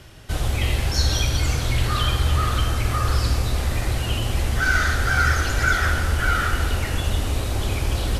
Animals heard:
American Crow, Gray Catbird